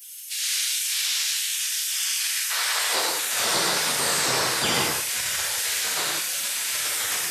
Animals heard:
Rufous-collared Sparrow, Yellow-backed Oriole